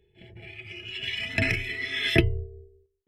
Tweezers recorded with a contact microphone.